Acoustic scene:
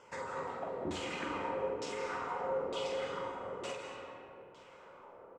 restroom